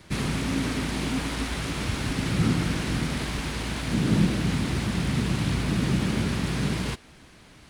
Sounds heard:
thunder, thunderstorm